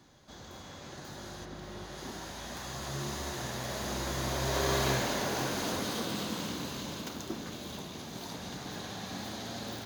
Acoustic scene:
residential area